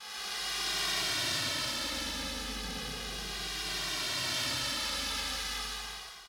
Grime Instrumental Intro
Only 6 seconds but hopefully i can produce a full 3 minute grime instrumental
Instrumental, Grime, Rap